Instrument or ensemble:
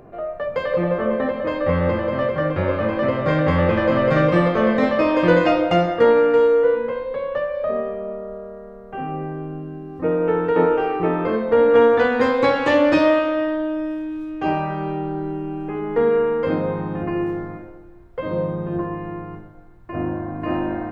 solo piano